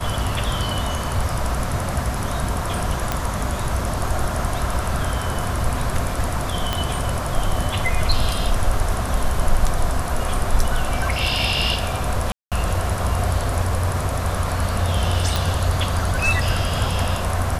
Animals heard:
Common Grackle, European Starling, Red-winged Blackbird